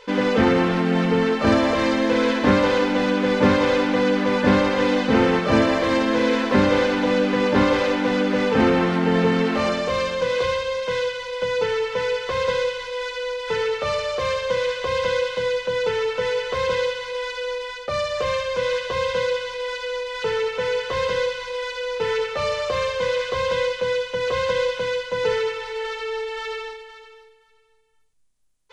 two worlds away
This is a love song i made for my Girl Friend a few months back, i also have a worded version, but i will only be uploading the instrumental. This song was composed entirely by me, and played entirely by me.